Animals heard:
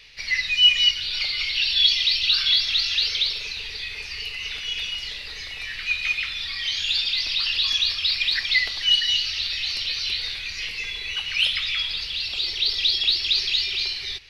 Hawaii Amakihi, Iiwi, Omao, Red-billed Leiothrix, Warbling White-eye